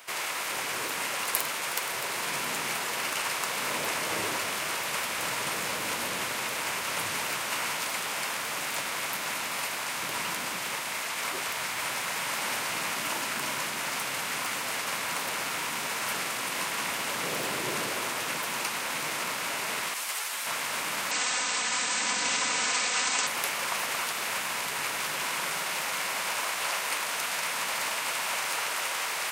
Heavy Rain in a Thunder Storm 04
Huge thunderstorm with constant rumbling. Lots of rain and thunder. Recorded outside but from under a roof.
Be aware that there might be unwanted noise towards the end (footsteps, my dog walking, etc), but there's a lot there to work with.